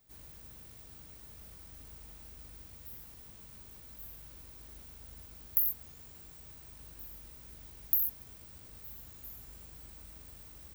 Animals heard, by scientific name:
Isophya rhodopensis